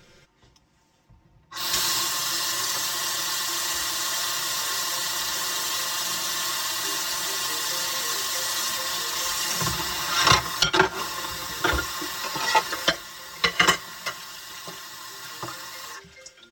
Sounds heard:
cutlery dishes, phone ringing, running water